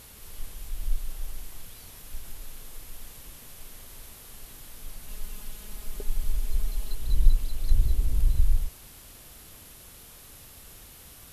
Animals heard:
Hawaii Amakihi